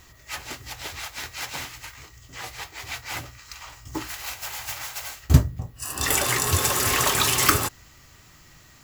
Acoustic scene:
kitchen